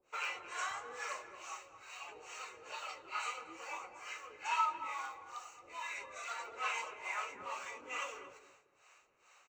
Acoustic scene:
restaurant